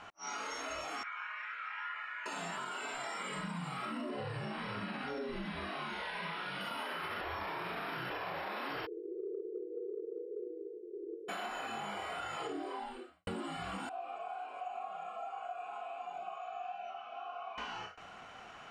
Long spacey metallic processed breath sound with active spectral envelope.